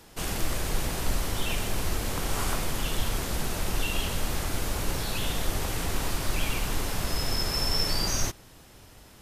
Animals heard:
Black-throated Green Warbler, Red-eyed Vireo